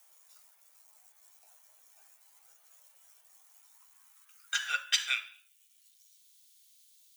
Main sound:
cough